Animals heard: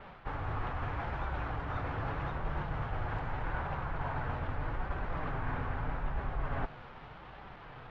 American Crow